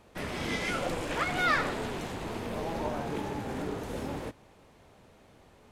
Recorded with LS11, car free day in Brussels. Stereo recording of people passing by on bikes.
Bicycle, voices, wheels